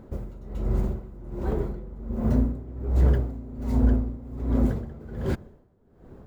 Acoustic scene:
bus